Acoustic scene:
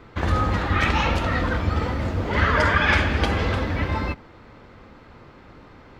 park